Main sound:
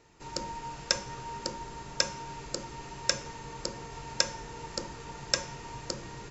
valve